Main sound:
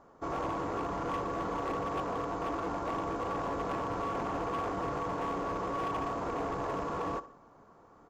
pump